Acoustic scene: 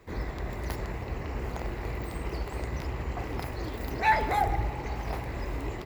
park